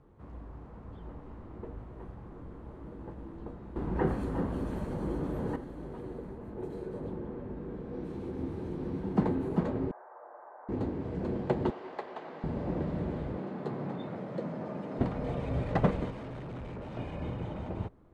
tram at veering 3
Streetcar at veering.
Recorded 2012-10-13.